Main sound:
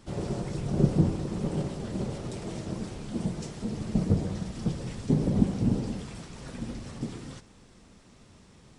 thunder